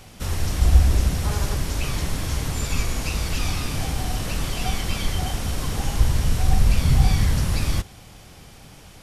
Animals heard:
Brown Jay